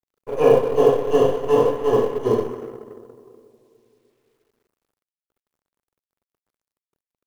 A new monster laugh 2012!!!! I'm back officially!